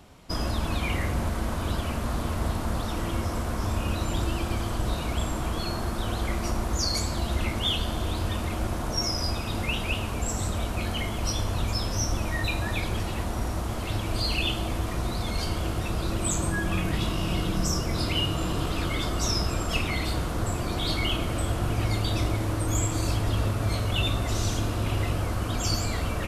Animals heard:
Gray Catbird, Red-winged Blackbird